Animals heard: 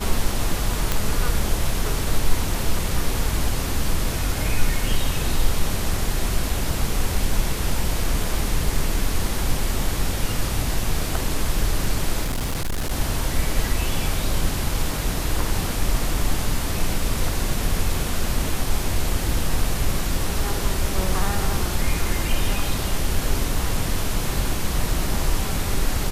Swainson's Thrush